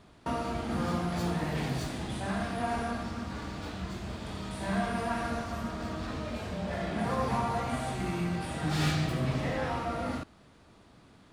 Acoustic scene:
restaurant